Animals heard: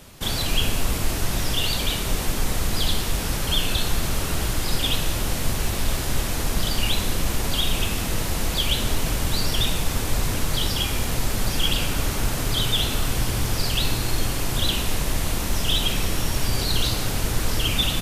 Black-throated Green Warbler, Red-eyed Vireo